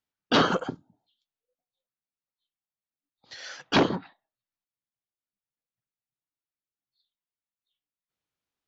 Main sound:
cough